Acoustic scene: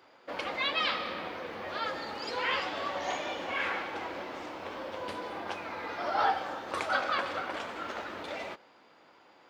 park